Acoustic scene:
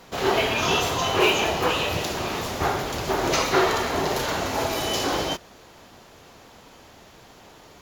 subway station